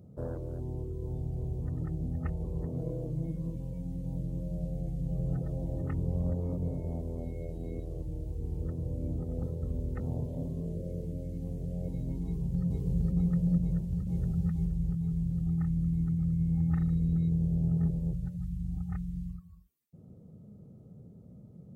Subterranian Raw 2017
For me, this conjures an almost malevolent prehistoric setting. As if one suddenly chances upon a window in time and scans a dark, sulphorus volcanic landscape, complete with lava pit noises.
It's actually a slow speed reversed guitar from a heavily re-used reel-to-reel tape from 1984.